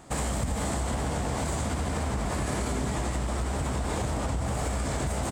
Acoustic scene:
street